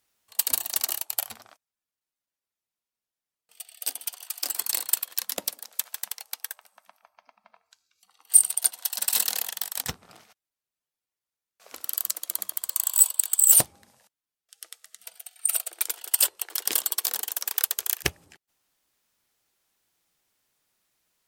broken umbrella squeaks
It might be useful for tiny robots or other little technical creatures :)